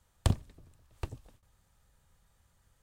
Plastic, jerrycan, percussions, hit, kick, home made, cottage, cellar, wood shed
cottage, home, jerrycan, percussions, Plastic, cellar, hit, wood, made, shed, kick